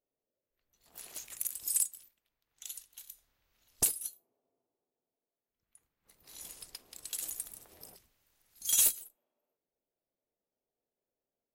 Punched Glass
A bag of broken glass punched with a bamboo stick. Recorded with a Roland R-05, processed with Logic X (saturated, eq'd).